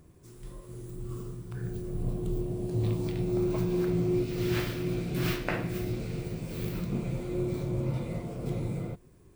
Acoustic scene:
elevator